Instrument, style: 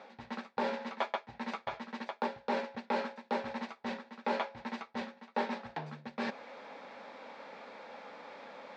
drum kit, latin